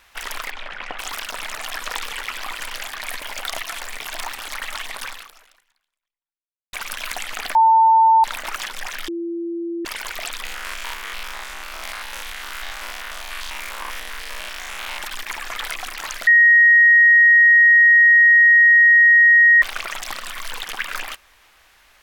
broken top creek 09
One in a series of small streams I recorded while backpacking for a few days around a volcano known as Broken Top in central Oregon. Each one has a somewhat unique character and came from small un-named streams or creeks, so the filename is simply organizational. There has been minimal editing, only some cuts to remove handling noise or wind. Recorded with an AT4021 mic into a modified Marantz PMD 661.